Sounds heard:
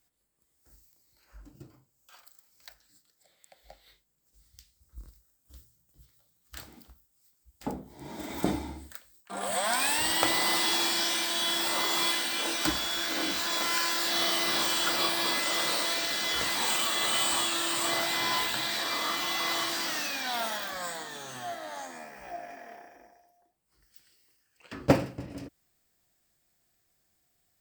footsteps, vacuum cleaner